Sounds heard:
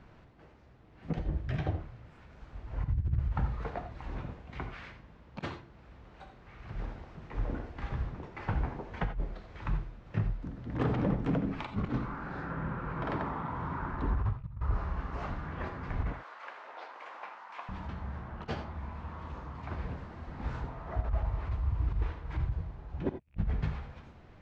door open close, footsteps, light switch, window open close